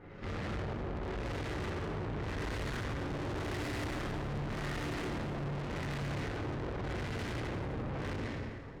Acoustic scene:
street